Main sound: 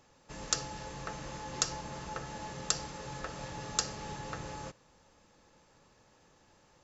valve